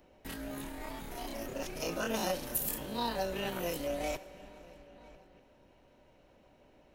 Recorded in Velez-Malaga Spain June 2005 using minidisc. The voice is that of a local Spanish market trader and has been heavily processed using delay, filter, and reverb effects.